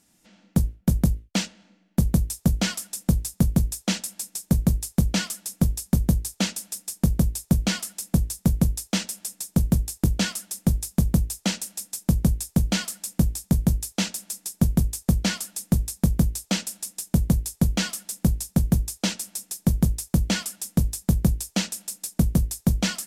Old Hip hop drum beat
130-bpm, 95bpm, bass, beat, boombap, bottle, break, breakbeat, cleaner, container, dance, dnb, drum, drum-loop, drums, food, funky, groovy, hiphop, loop, percussion-loop, plastic, quantized, rubbish, sandyrb, stand, sticks, vacuum, water